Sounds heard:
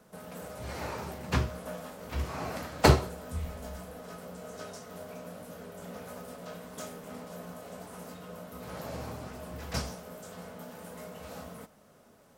running water, wardrobe drawer open close